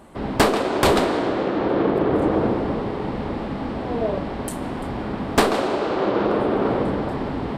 GunRange Mega2
Guys talking and laughing in gun booth, shooting 9mm.